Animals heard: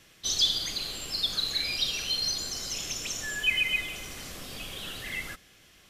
Ovenbird, Red-eyed Vireo, Swainson's Thrush, Winter Wren, Wood Thrush